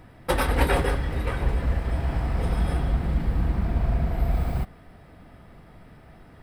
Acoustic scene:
car